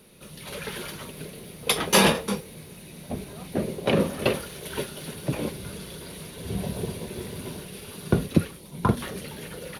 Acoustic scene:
kitchen